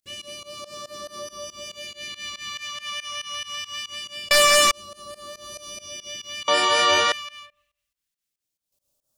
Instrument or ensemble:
cello